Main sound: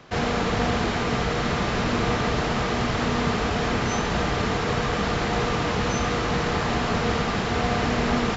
fan